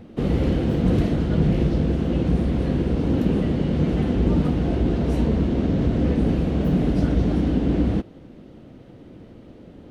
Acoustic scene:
subway